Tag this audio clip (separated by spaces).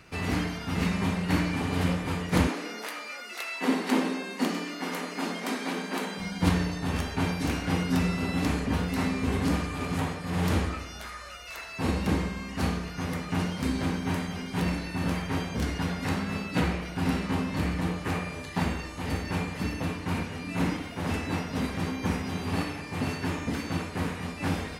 old live medieval music